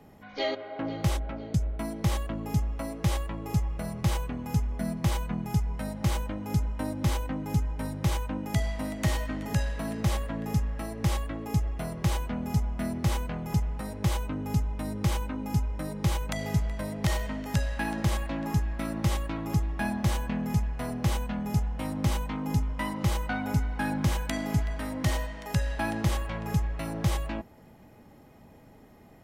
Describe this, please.
Progressive element - electronic track
Proressive element - electronic track,
DAW:Ableton live,Kontakt,silenth1.
club, synth, rave, music, house, element, techno, electronic, Proressive, sound, beat, bounce, trance